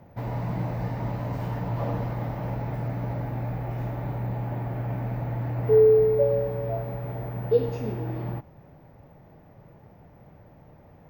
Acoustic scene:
elevator